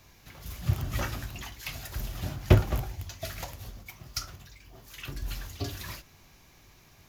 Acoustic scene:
kitchen